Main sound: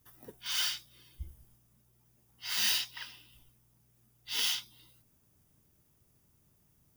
sniff